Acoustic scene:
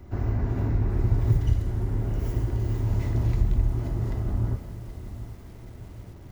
car